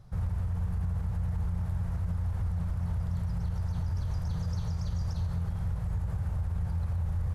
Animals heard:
American Goldfinch, Ovenbird